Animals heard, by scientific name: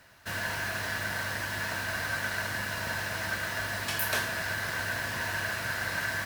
Leptophyes albovittata